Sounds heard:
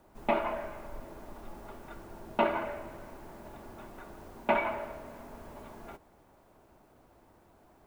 mechanisms